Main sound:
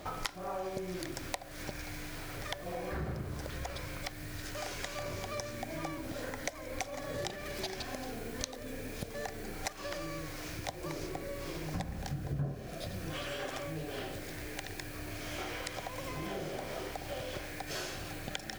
mosquito